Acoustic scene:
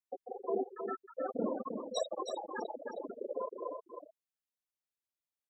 restaurant